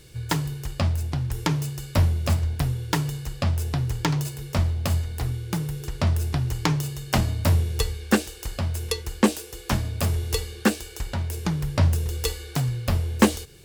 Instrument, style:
drum kit, latin